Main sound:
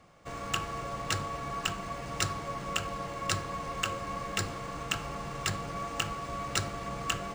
valve